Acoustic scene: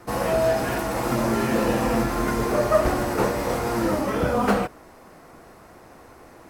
cafe